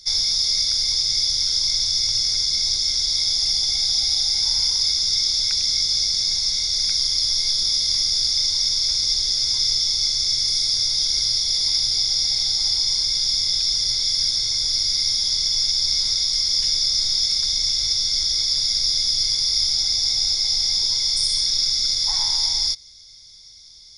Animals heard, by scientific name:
Boana albopunctata